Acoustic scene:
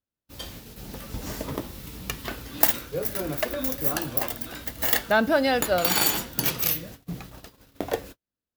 restaurant